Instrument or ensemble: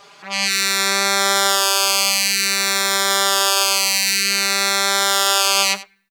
trumpet in c